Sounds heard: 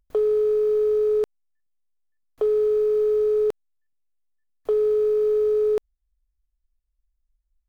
telephone, alarm